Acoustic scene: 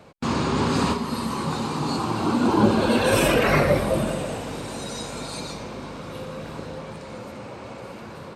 street